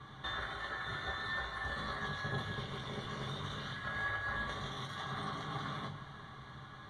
24.12.2010: between 15.00 and 20.00. christmas eve preparation sound. my family home in Jelenia Gora (Low Silesia region in south-west Poland).
noise of mixer: mixing cream.